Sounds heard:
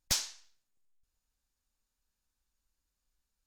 gunshot and gunfire, explosion